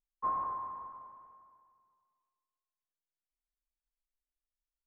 Sonar / Echolot sound created with Apple Logic's ES P Synthesizer.
u-boot, ping